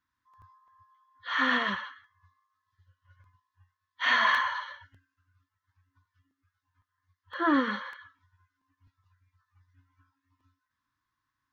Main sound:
sigh